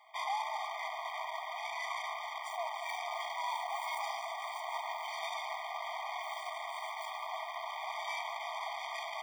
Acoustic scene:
residential area